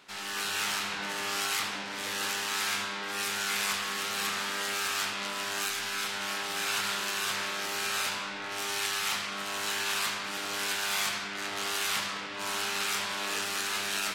sliding discharge 160KV
Buzz, electric, electric-arc, electricity, high-voltage, jacob, laboratory, s-ladder, tesla, unprocessed, volt, voltage